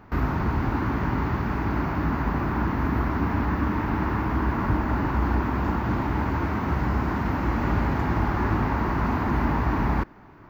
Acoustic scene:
street